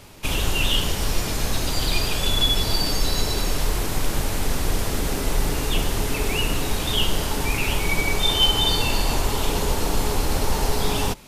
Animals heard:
Black-throated Green Warbler, Hermit Thrush, Scarlet Tanager, Unknown Mammal